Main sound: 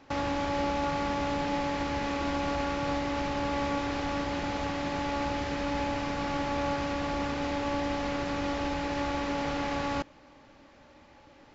fan